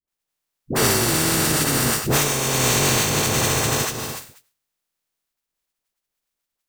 Breathing Industrial Game: Different breathing with some distortion. Sampled into Ableton using distortions like Trash2, compression using PSP Compressor2. Recorded using a SM58 mic into UA-25EX. Crazy sounds is what I do.
male, breath, random, dark, unique, techno, hardcore, horror, industrial, sci-fi, synthesizer, distortion, vocal, sigh, breathing, effect, electro, porn-core, gasping, processed, resonance, game, noise, gritty, sound, rave, electronic, dance